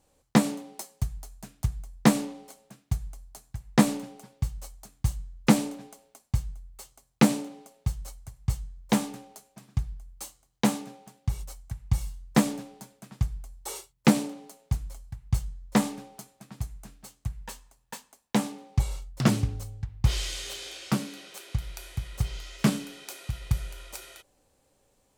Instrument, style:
drum kit, rock